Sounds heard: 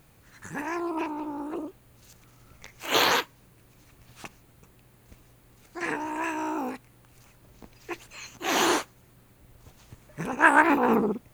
hiss, cat, domestic animals and pets, animal